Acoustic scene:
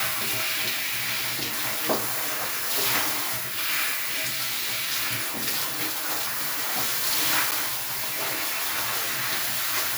restroom